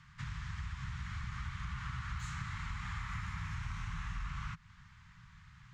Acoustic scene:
street